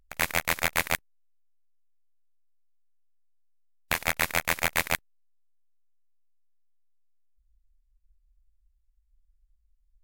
A short electronic noise loosely based on a frog croaking in the yard.